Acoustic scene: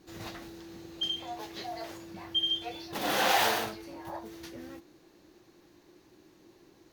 bus